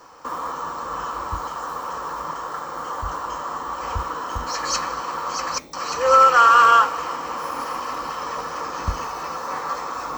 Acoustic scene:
park